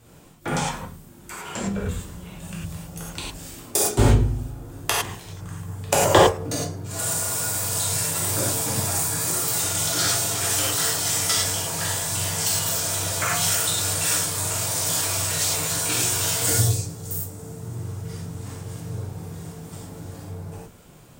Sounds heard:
door open close, light switch, running water